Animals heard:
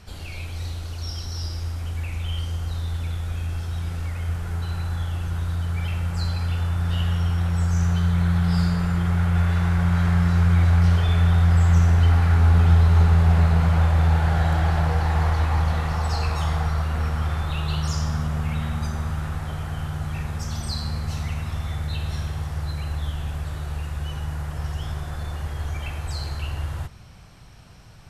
Black-capped Chickadee, Gray Catbird, Ovenbird